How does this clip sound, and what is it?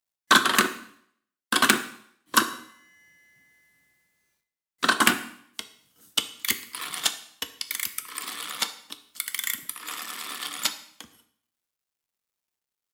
old phone
telephone, scheibe, old, hang-up, ring, appliance, dial, telefon, technica